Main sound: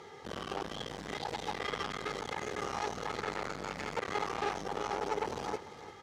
mosquito